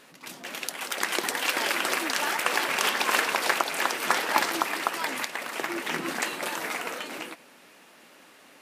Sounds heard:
applause, crowd, human group actions